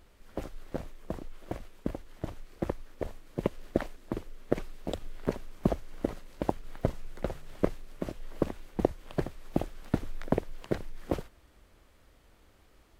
Footsteps Mountain Boots Rock Run Sequence Mono
Footsteps Run on Rock - Mountain Boots.
Gear : Rode NTG4+